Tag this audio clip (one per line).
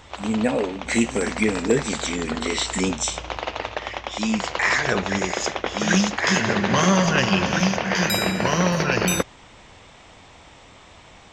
strange
crazy
abstract
spoken
weird
Human
voice